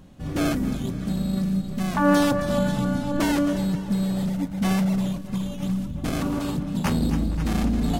Script Node I.a
Self-contained node pulled from an unfinished script; programmatically generated in late 2012.
glitch, minimal-dub, scripted